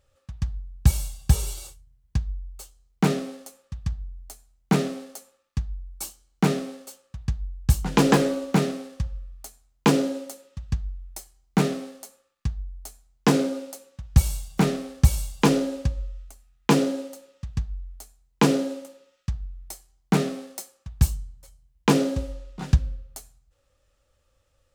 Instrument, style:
drum kit, hiphop